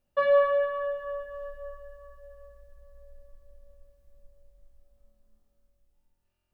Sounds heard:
piano, keyboard (musical), musical instrument, music